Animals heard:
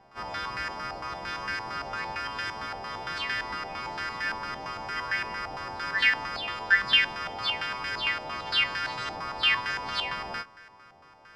Black-backed Puffback